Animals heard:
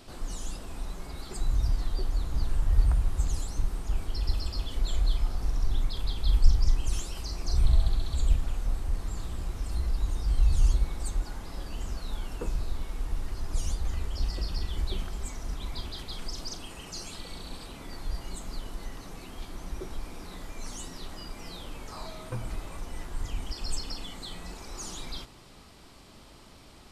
House Wren